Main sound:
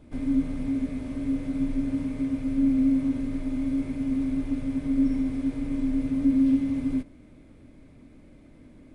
singing